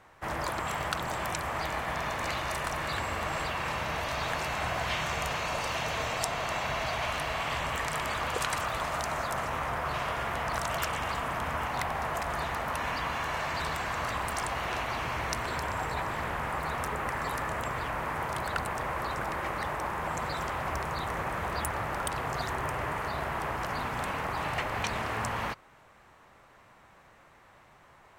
Wisła brzeg Roboty RF
just some ambience of Warsaw's river close saturday morning, some construction works ,recorded with edirol R09 and binaural mics.
river, recording, field, atmophere, Wis, a